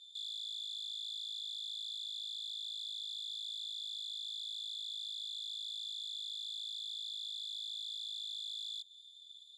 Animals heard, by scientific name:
Oecanthus dulcisonans